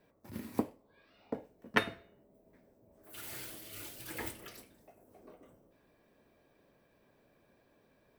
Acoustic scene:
kitchen